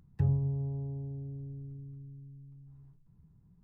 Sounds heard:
bowed string instrument, musical instrument, music